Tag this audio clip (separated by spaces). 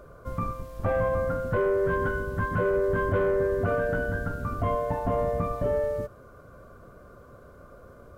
Dm improvisation jazzy piano recording solo